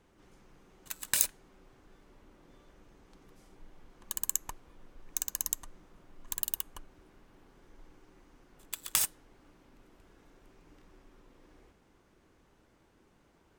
Shooting and winding a Robot Star II Recorder camera. This is a very small camera from the 1950's. There is some background noise from the store where this was recorded.